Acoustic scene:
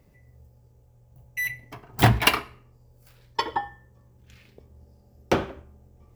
kitchen